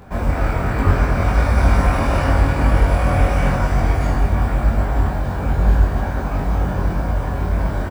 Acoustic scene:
residential area